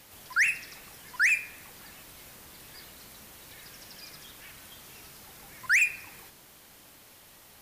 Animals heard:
Slate-colored Boubou